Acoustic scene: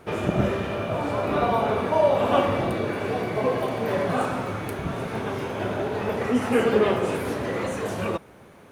subway station